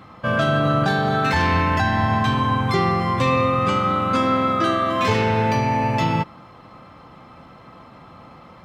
Loop 2- Valley of Moons
A Loop created from my piece-